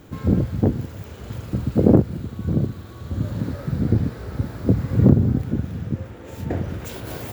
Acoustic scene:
residential area